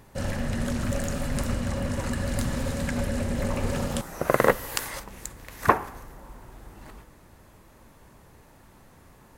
Caçadors de Sons Joan dAustria 03
Soundtrack from the workshop "Caçadors de sons" by the students from Joan d'Àustria school.
Composició del alumnes de 3er de l'ESO del Institut Joan d'Àustria, per el taller Caçadors de sons.